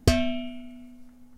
Hitting a large pot lid
pot, bang, hit, kitchen, lid, metal